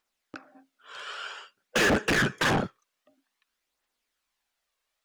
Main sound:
cough